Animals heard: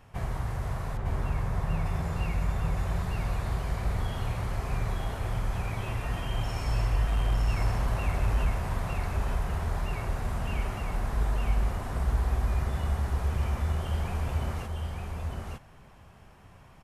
American Robin, Wood Thrush